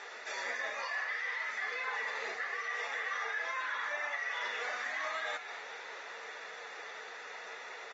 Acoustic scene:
crowded indoor